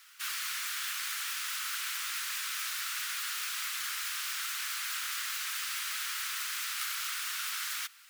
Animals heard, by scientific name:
Chorthippus acroleucus